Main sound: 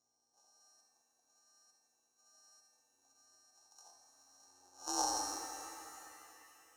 sigh